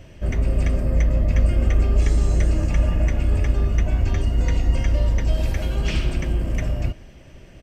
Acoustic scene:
car